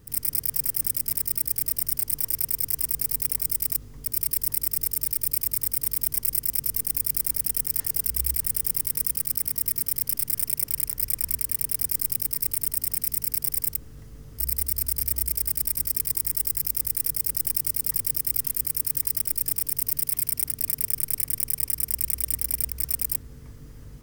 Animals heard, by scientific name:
Vichetia oblongicollis